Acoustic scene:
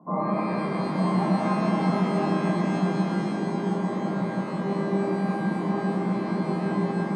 car